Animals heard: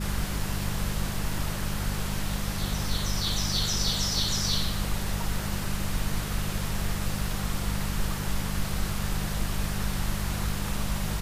Ovenbird